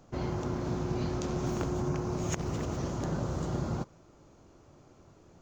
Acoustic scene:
subway